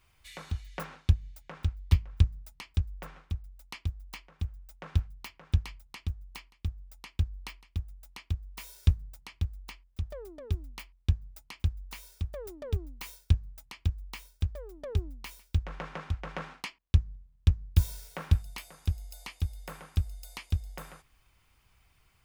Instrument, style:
drum kit, afrocuban